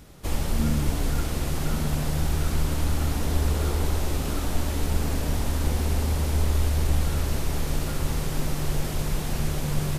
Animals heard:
American Crow